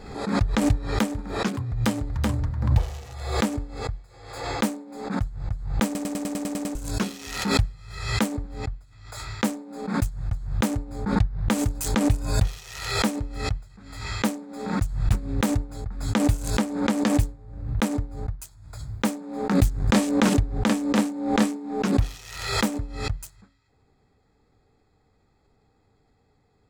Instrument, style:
drum kit, funk